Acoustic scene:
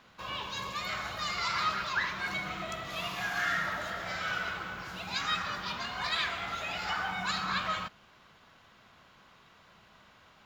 park